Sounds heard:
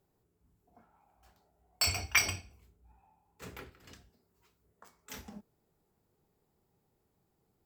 cutlery dishes